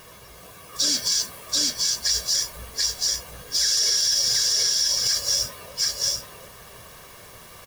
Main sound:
sniff